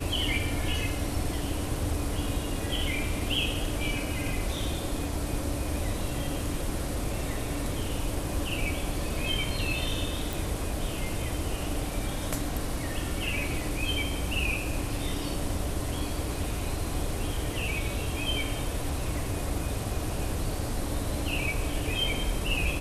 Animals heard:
American Robin, Wood Thrush